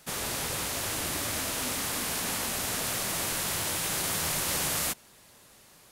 Walking behind a waterfall
Walking behind the Sgwd Yr Eira Waterfall in Wales, UK. Recorded with a Zoom H5 with an MSH-6 stereo mic on a calm winter afternoon.